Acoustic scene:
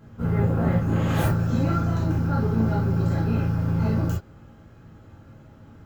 car